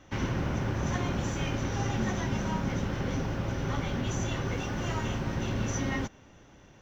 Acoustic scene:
bus